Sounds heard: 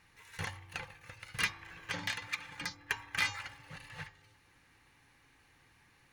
screech